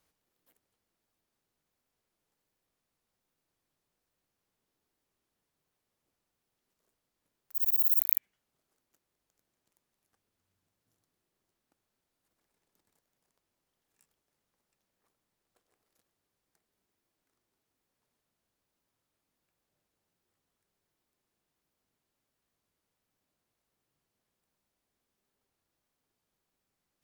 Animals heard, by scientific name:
Platycleis iberica